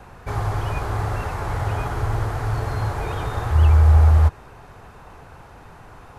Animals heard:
American Robin